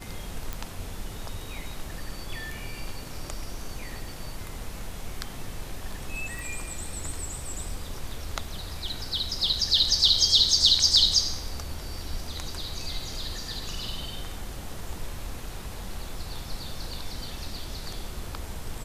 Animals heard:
Black-and-white Warbler, Black-throated Blue Warbler, Ovenbird, Veery, White-throated Sparrow, Wood Thrush